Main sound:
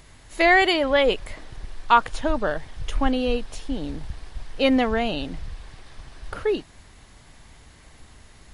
stream or river